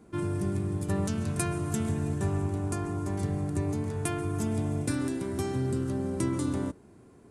Just a short ambience track which was meant for a game which was never produced.
Made it in MagixMusic Maker with some buildt in samples.